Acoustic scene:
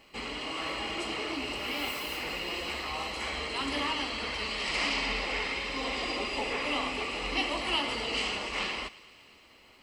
subway station